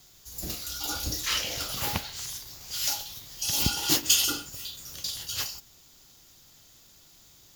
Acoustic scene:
restroom